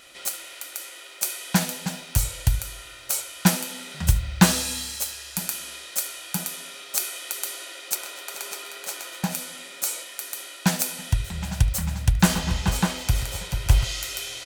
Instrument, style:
drum kit, jazz